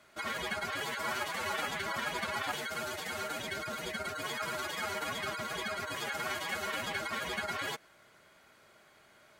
YEET (Sped)
I pushed the tempo of a bunch of stuff in Ampify as high up as they could go, then sped it up and took the pitch up two octaves. This was the result.
electronic, experimental, extratone, flex, laser, sci-fi, sound-enigma, space-war